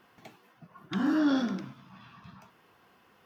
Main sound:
sigh